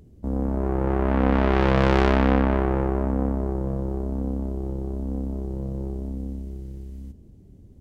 Rase and Fall
sweeping pad sound created on my Roland Juno-106
evolving, ambient, soundscape, artificial, pad, dreamy